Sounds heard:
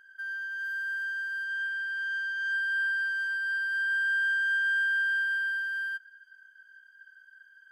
wind instrument and woodwind instrument, musical instrument, music